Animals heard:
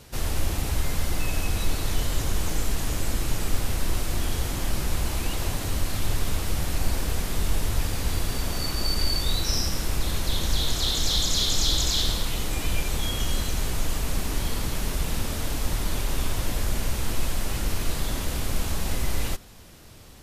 Black-and-white Warbler, Black-throated Green Warbler, Hermit Thrush, Ovenbird